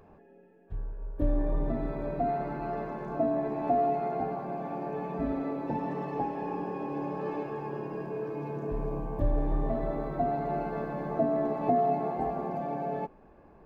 Horror Music
Genre: Who knows.
Track: 71/100
Emotional washed pads.